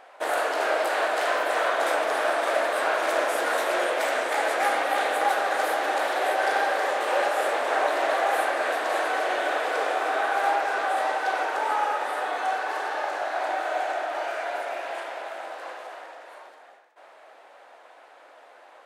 Crowd Cheering - Ambience
A sound of a cheering crowd, recorded with a Zoom H5.
event, sports, hall, crowd, big, cheer, cheering, concert, people, entertainment, stadium, games, loud, audience